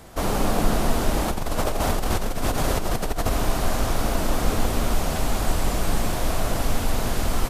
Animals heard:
Blackburnian Warbler